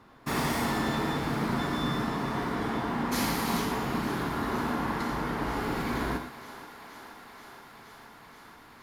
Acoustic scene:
residential area